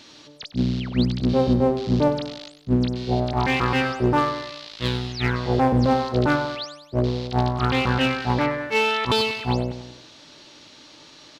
Freehand Or tracked by a 505 one or the other
2, lead